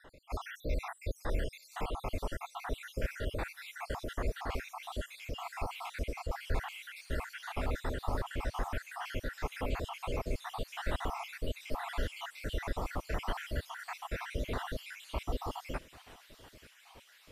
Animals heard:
Purple Finch